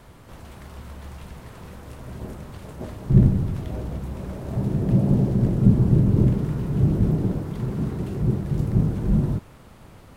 USB mic direct to laptop, some have rain some don't.
storm, field-recording, thunder